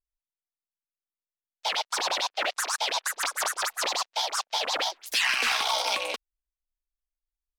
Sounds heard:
scratching (performance technique), musical instrument, music